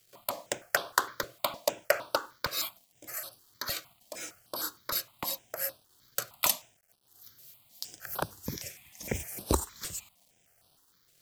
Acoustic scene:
kitchen